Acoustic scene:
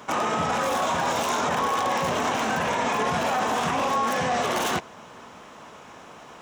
cafe